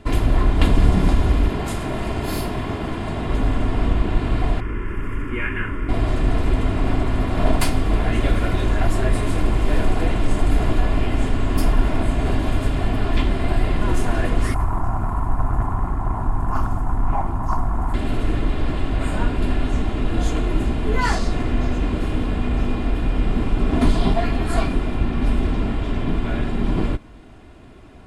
Tren Int. Train Gente Hablando Español
Espaol, Gente, Hablando, Int, Train, Tren